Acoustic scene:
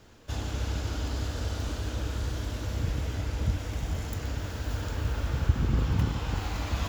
street